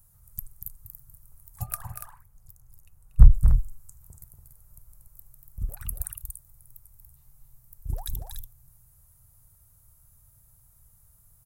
more bubble blubs.
blub, bubble, bubbles, water